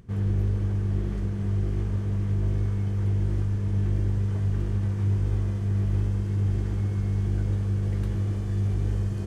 The laundrymachine
Microfone on top of a working laundry machine. No start or stop sounds.
laundry, Laundry-machine, machine, water